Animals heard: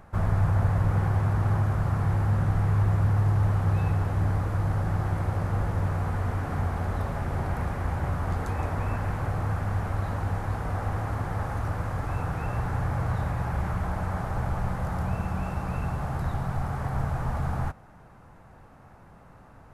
Tufted Titmouse